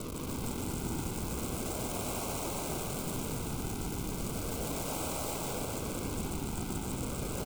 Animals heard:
Black-faced Cotinga, Buff-breasted Wren, unidentified bird